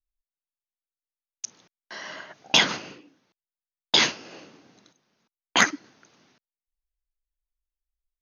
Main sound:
cough